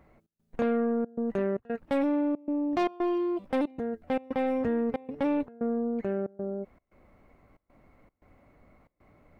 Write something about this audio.
guitar melody
acid, apstract, funk, fusion, groovie, guitar, jazz, jazzy, licks, lines, pattern